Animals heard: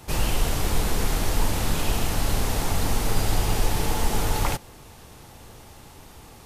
American Crow, Red-eyed Vireo